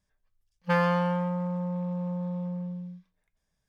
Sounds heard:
wind instrument and woodwind instrument, musical instrument, music